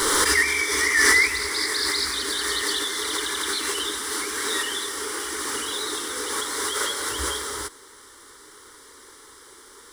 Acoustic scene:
park